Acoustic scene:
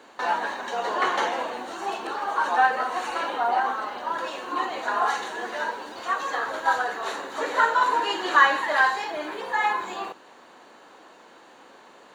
cafe